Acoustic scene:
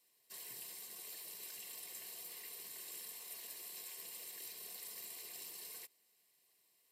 restroom